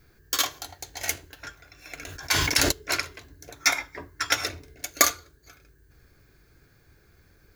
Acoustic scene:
kitchen